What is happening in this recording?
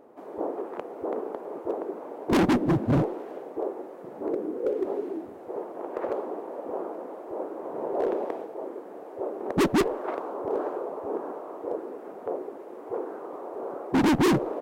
I had a request to upload the entire recording that also includes my wife's heartbeat mixed with my child's. Here it is!